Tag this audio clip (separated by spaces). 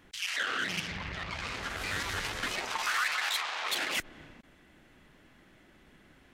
ambient glitch sound-design